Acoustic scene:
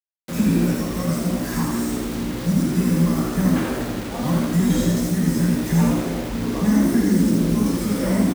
restaurant